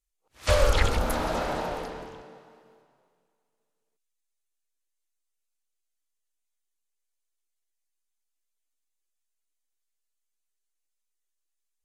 Magic: Gargle Spell
Several different mouth noises recorded from iPhone, vocoders, generated bass frequencies, and equalizers and PaulStretch Effect from Audacity.
bass, film